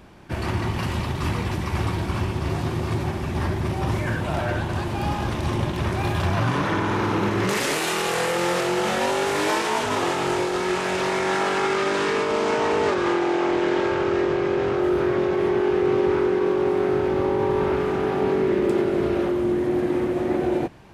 Recorded sounds of car and truck engines at drag race.